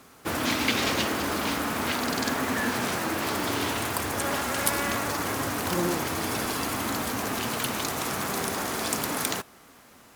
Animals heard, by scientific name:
Albarracinia zapaterii